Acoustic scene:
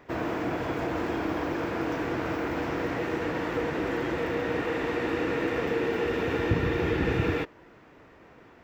subway station